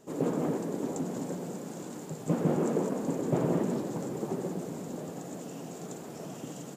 20170503203232 Fireworks Neutral Bay Sydney New South Wales Australia
A field recording of the sound of rain falling softly and fireworks booms, Neutral Bay, Sydney, New South Wales, Australia, 3/5/2017, 20:32.
Australia, Firework, Fireworks, Sydney